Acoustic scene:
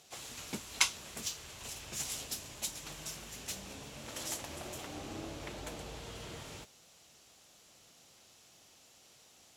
bus